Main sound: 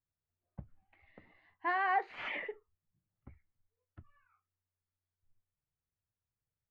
sneeze